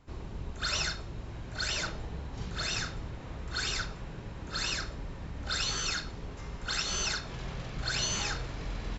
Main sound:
slide rail